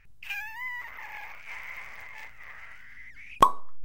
kiss-Pop
International anthem for kiss-ups and ass kissers.
A sound to be played when ever someone is being overly complimentary. or not paying attention at all... This combined sound reminds us to cool it when we are getting too maudlin, or can be used to advise someone else to take their heads out of their a,,es.